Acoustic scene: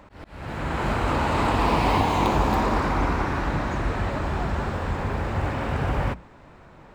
street